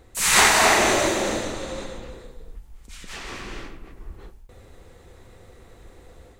Percussive sounds made with a balloon.
acoustic, rubber, balloon, percussion